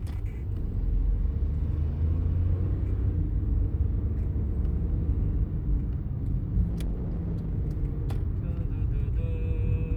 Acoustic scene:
car